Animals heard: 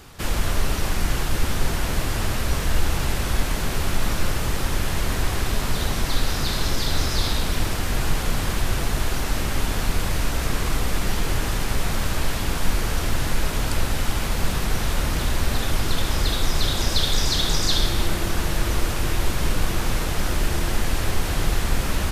Ovenbird